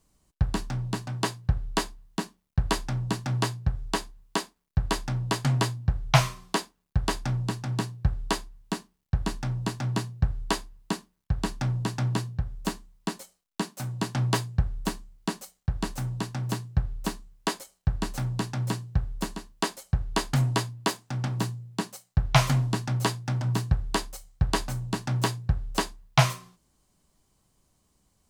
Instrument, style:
drum kit, afrocuban